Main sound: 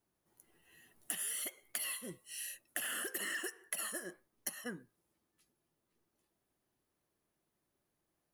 cough